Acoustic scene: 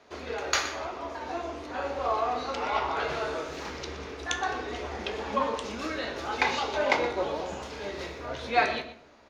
restaurant